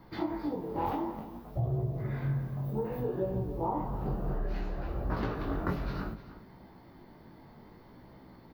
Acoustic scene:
elevator